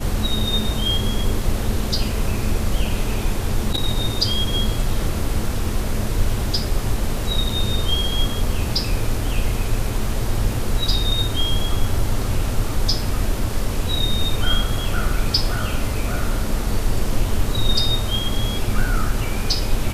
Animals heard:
American Crow, American Robin, Black-capped Chickadee, Scarlet Tanager